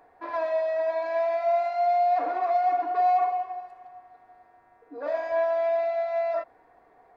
muezzin speaker nah
muezzin through speaker recorded in mirleft 2012
info from BACKLASH12:
"""this is called "azaan" the imaam of the masjid(mosque) recite it to let all know that it's time for Namaz"""
field-recording, muezzin, Namaz, mirleft, masjid, speaker, azaan